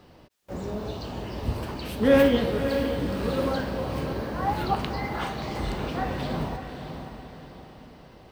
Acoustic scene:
park